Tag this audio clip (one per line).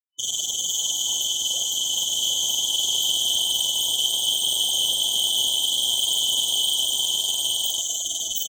field-recording
nigth-birds
tropical-forest
brasil